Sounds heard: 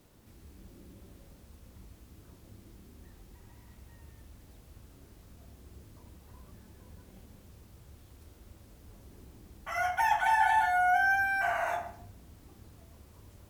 chicken and rooster, fowl, livestock and farm animals and working animals, animal